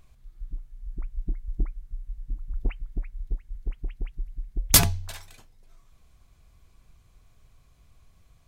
This is a blank CD wobbling then breaking.
plastic, break, wobble, strange